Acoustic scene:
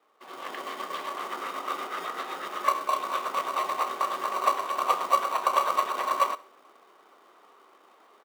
restroom